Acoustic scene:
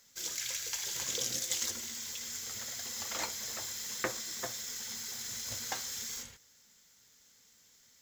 kitchen